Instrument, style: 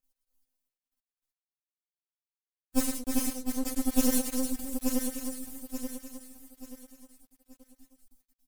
drum kit, hiphop